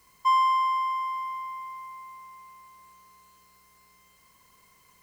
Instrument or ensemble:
piano